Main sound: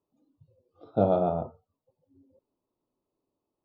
laughter